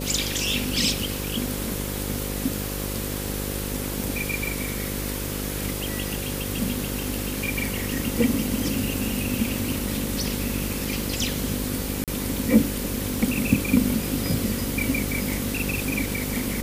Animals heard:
Black-throated Barbet